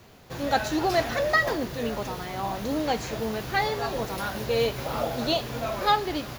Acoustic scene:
restaurant